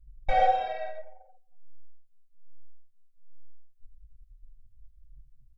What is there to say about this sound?
Menu Interface - Confirm 003
This was made to emulate the classic sounds of SNES era video games.